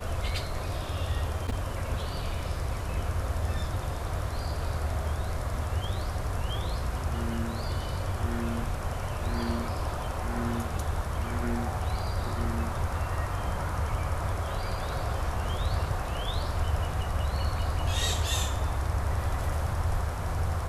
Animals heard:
Blue Jay, Eastern Phoebe, Northern Cardinal